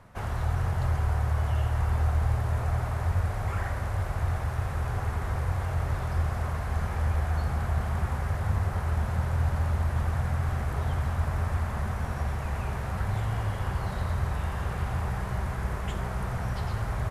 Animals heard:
Red-bellied Woodpecker